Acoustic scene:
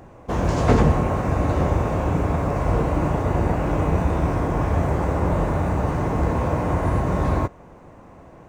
subway